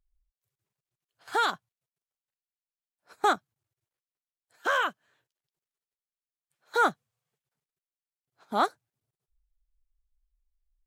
Sampli Ha
cry, female, Ha, shout, voice